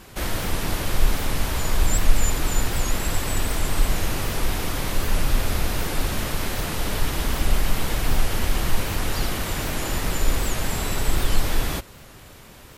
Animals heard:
Golden-crowned Kinglet, Mountain Chickadee, Pine Siskin, Steller's Jay